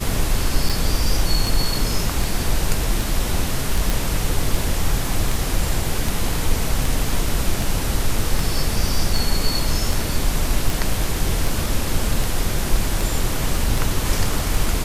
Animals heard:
Black-throated Green Warbler